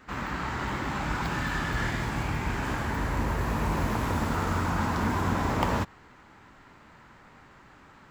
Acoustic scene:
street